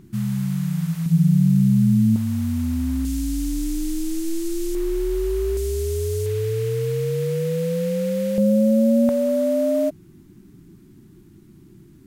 left: Random[] + 5*Sin[(220 + 50*t)*Pi*t] / right: 0.75*Random[] + 7*Cos[(440 - 50*t)*Pi*t] for t=0 to 10
mathematic, formula